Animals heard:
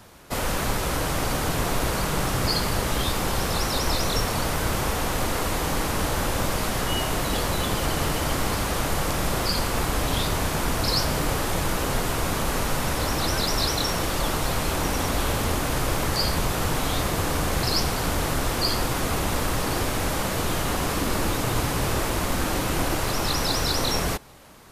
Dusky Flycatcher, MacGillivray's Warbler